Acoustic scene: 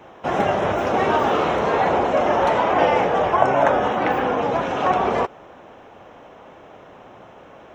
crowded indoor